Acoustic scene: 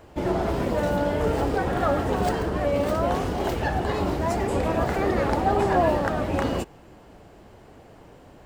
crowded indoor